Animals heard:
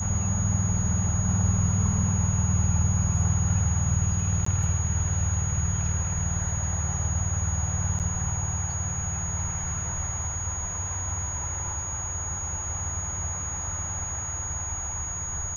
Ovenbird